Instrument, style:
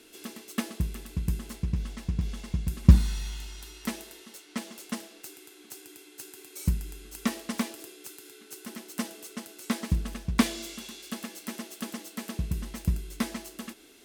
drum kit, jazz